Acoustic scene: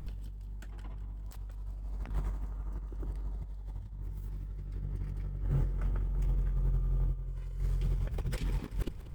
car